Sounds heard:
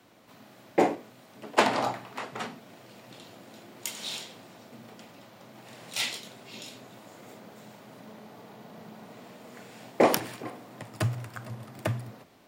keyboard typing, window open close